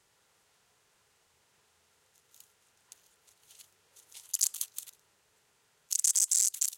Insect buzz scurry heast bug electrical distorted pbol 77mel 190906
Close up, cicada on the ground, scurrying around, intermittent loud buzzing. Homemade parabolic with EM172s.